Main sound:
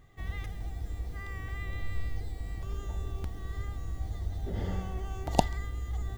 mosquito